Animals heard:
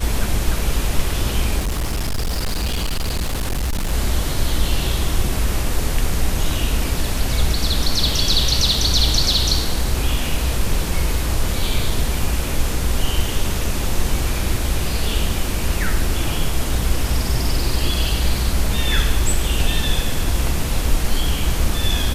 American Robin, Blue Jay, Ovenbird, Pine Warbler, Red-eyed Vireo, Veery